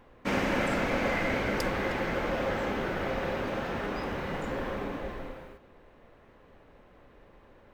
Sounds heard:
train, rail transport, vehicle